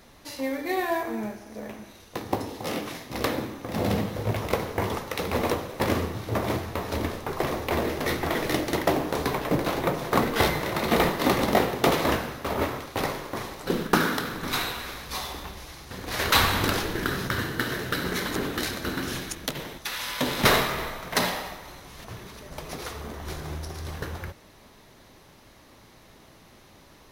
From summer 2008 trip around Europe, recorded with my Creative mp3 player.Walking out of our house in an old building, down the stairs, through the garage and out the door with suitcases and all!